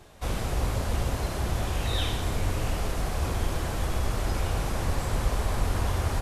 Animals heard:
Northern Flicker